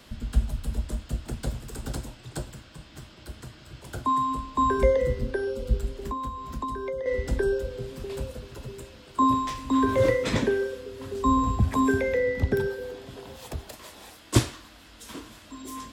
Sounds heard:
footsteps, keyboard typing, phone ringing